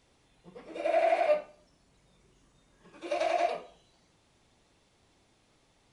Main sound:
sheep or goat bleat